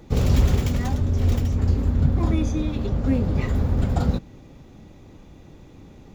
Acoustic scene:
bus